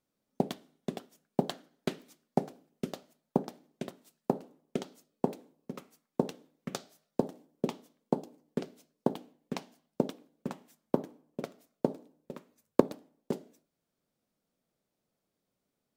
01-16 Footsteps, Tile, Female Heels, Medium Pace
Female in heels walking on tile